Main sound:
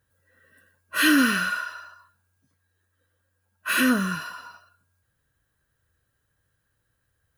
sigh